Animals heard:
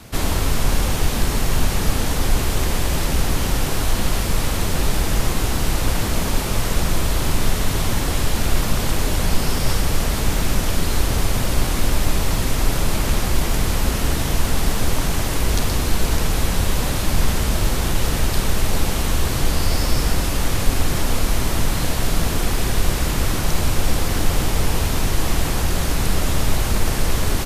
Black-throated Blue Warbler